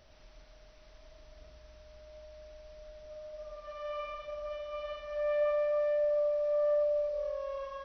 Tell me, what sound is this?
Metal stretch and scrape Two
Metal stretch and scrape
scrape, industrial